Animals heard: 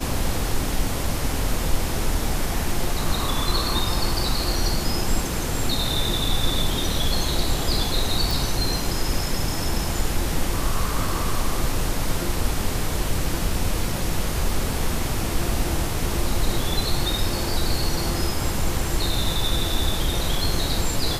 Hairy Woodpecker, Winter Wren